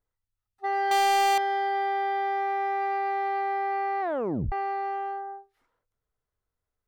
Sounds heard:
wind instrument and woodwind instrument, musical instrument, music